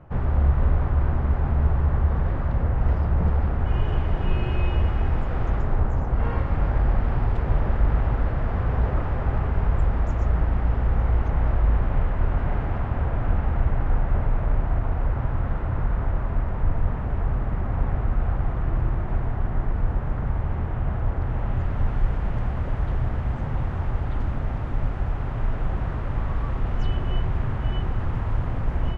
0103 Traffic background and birds
Traffic in the background and horns. Some birds
20120118
birds, korea, field-recording, traffic, seoul, horn